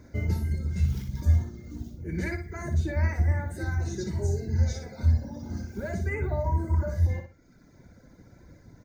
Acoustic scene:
car